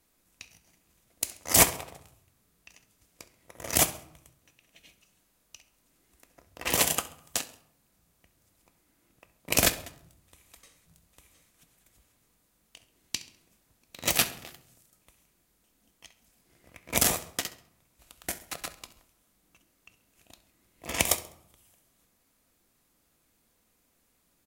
A stereo recording of lighting a fire with a modern version of a flint and steel. After about 41s the kindling fires up and the previously unsuccessful particles fizzle vigorously. Rode NT-4 > FEL battery pre-amp > Zoom H2 line in.
fire, firesteel, fizzle, flint, pyro, sparks, stereo